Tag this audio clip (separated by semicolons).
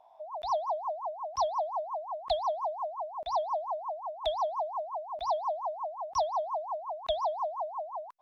computer; weird; aliens; space; laser; ship